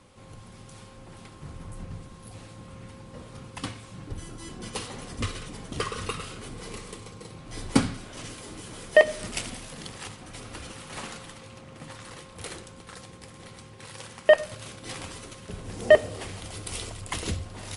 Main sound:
alarm